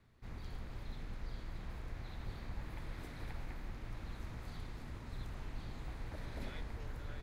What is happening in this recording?
Stereo binaural recording of a busy city street in the middle of the day.
city, atmosphere, ambience, field-recording, traffic, street, binaural, stereo